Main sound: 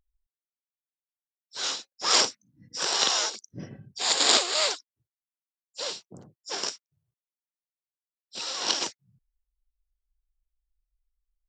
sniff